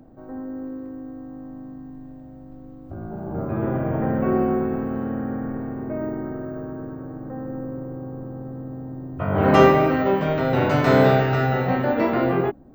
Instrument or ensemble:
solo piano